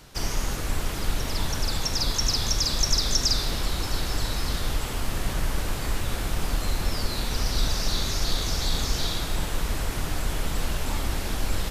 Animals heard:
Black-throated Blue Warbler, Ovenbird